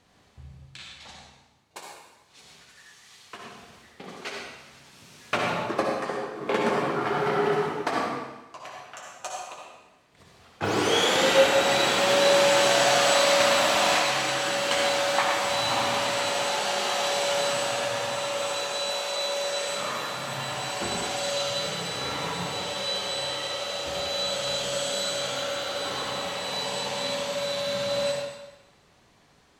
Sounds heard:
door open close, footsteps, light switch, phone ringing, vacuum cleaner